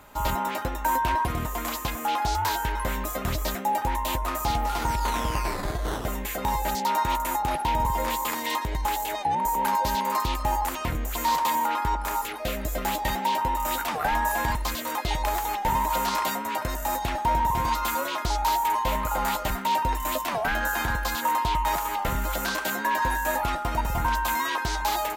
8bit 8 bit synth experimental beat glitch